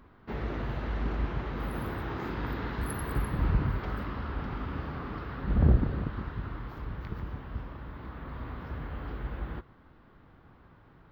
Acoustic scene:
street